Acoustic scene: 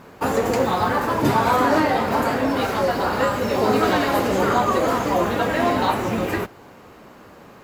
cafe